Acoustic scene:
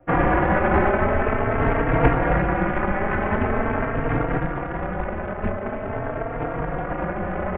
street